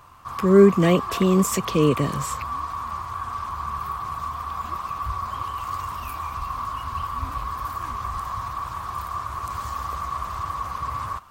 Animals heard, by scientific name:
Magicicada tredecim